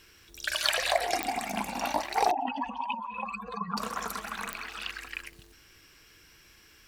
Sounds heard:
fill (with liquid), liquid